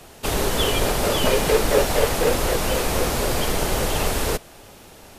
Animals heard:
American Robin, Common Raven